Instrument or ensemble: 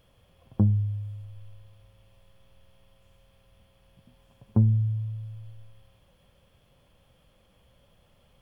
electric guitar